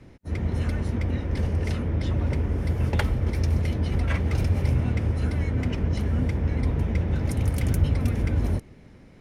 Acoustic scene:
car